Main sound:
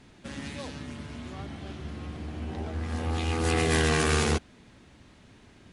motorcycle